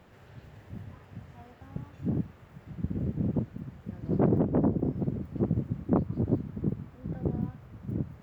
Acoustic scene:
residential area